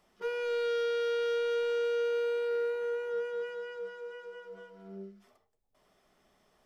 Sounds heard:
wind instrument and woodwind instrument, musical instrument, music